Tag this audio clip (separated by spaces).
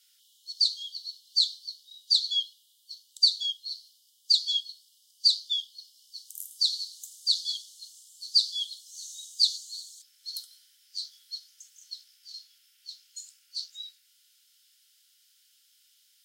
birdsong field-recording